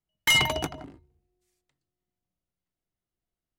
Wine glass falls but doesn't break
AKG condenser microphone M-Audio Delta AP